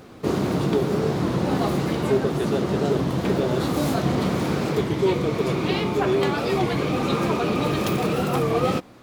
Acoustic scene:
subway